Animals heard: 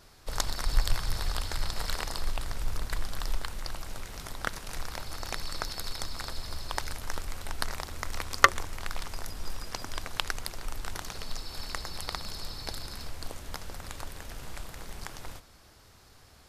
Dark-eyed Junco, Yellow-rumped Warbler